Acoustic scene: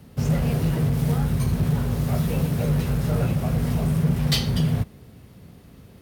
restaurant